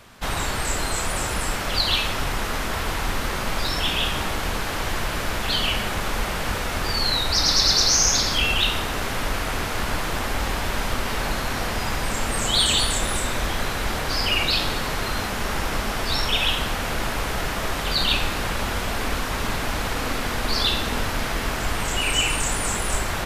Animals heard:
Black-throated Blue Warbler, Blackburnian Warbler, Red-eyed Vireo, Winter Wren